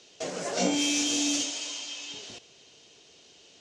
Overload noise sound occurs when error PA and mic operation.